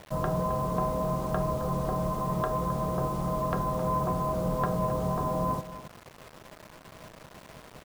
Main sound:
valve